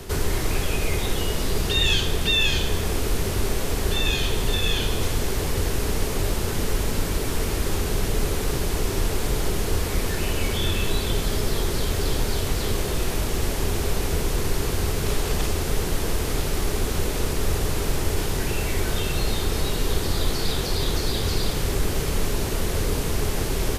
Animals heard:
Blue Jay, Ovenbird, Swainson's Thrush